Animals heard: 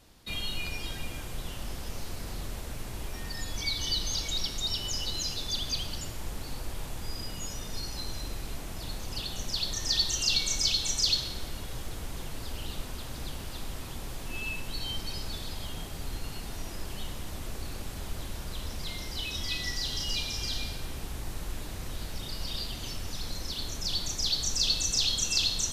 Hermit Thrush, Indigo Bunting, Mourning Warbler, Ovenbird, Red-eyed Vireo